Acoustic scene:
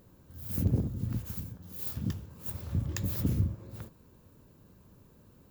residential area